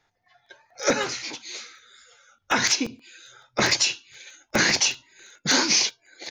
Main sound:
sneeze